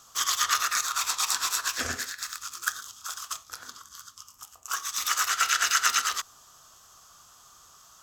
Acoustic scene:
restroom